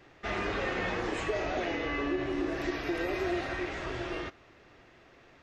athens art installation
Athens, visual art installation